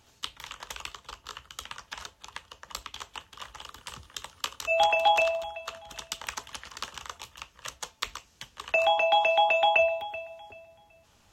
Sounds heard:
keyboard typing, phone ringing